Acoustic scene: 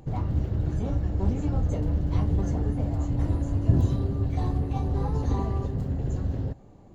bus